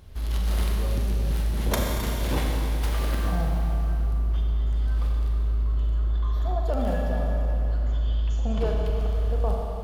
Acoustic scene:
car